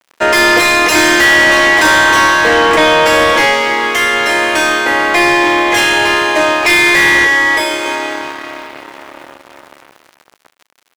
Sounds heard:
harp, musical instrument, music